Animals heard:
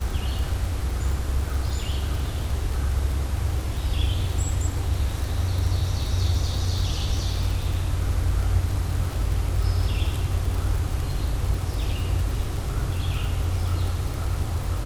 American Crow, Black-capped Chickadee, Ovenbird, Red-eyed Vireo